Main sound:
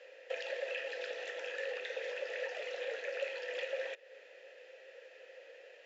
pump